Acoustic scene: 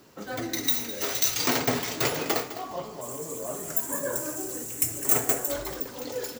kitchen